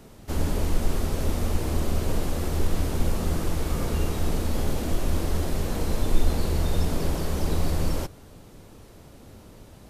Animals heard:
Hermit Thrush, Winter Wren